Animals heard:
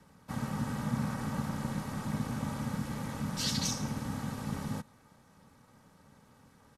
unidentified bird